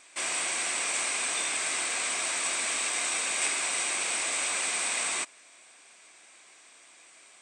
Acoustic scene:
subway station